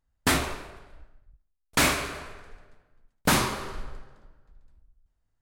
iron snare recording in H4n ZooM at iron box car